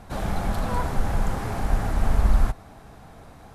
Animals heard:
American Goldfinch, Canada Goose